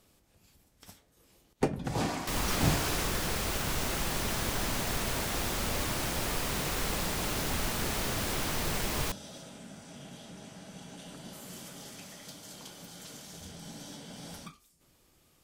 Peeing into the toilet bowl.
and in the included documentation (e.g. video text description with clickable links, website of video games, etc.).
urination, urinating